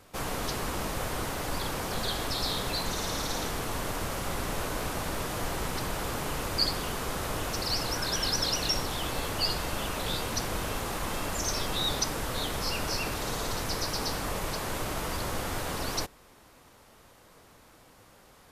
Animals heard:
Dusky Flycatcher, Fox Sparrow, MacGillivray's Warbler, Mountain Chickadee, Mountain Quail, Red-breasted Nuthatch, Western Tanager, Yellow-rumped Warbler